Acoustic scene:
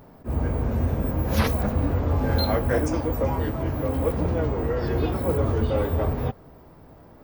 bus